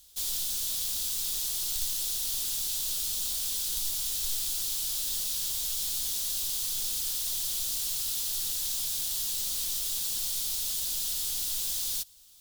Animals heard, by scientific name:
Odontura stenoxypha